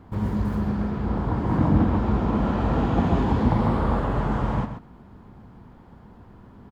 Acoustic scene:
residential area